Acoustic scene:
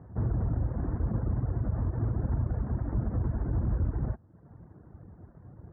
car